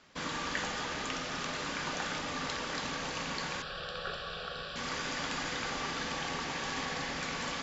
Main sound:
pump